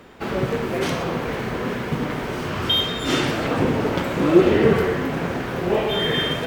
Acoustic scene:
subway station